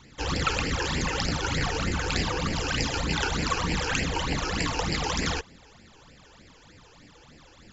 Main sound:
pump